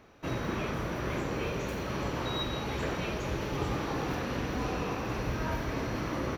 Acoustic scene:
subway station